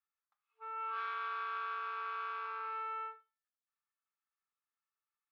Raw audio of of clarinet multiphonic
bizarre, clarinet, crackednotes, effect, multiphonic, rawaudio, rough, splittone